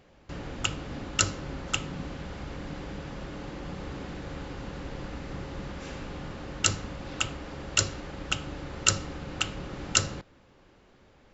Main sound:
valve